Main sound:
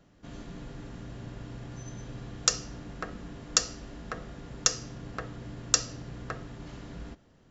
valve